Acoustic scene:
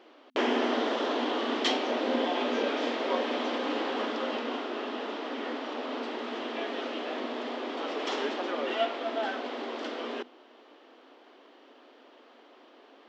subway station